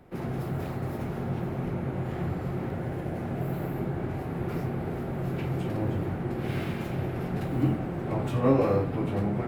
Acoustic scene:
elevator